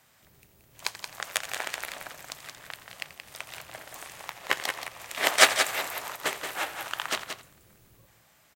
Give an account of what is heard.
Walking on gravel: walking, jogging, running on gravel. Sand and stone movement.
run, running